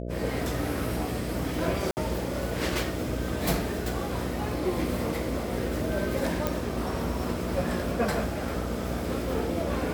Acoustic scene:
restaurant